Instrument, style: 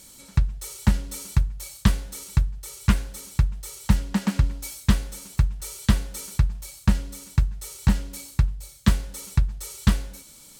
drum kit, dance